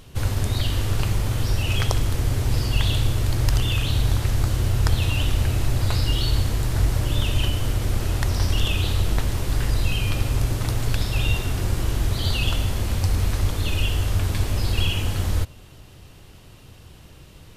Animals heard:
Red-eyed Vireo